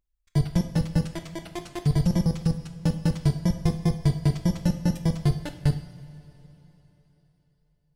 8-Bit Boss appearance
This is my new 8-Bit-Boss-appearance Sound. It can be used
to clarify a boss appearance.
This Sound was made with FamiTracker.
8-bit, boss, c64, chiptune, game, nintendo, retro, sega, video